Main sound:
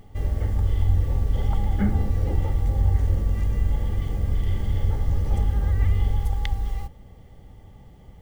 mosquito